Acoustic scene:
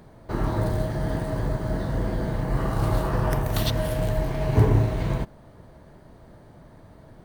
elevator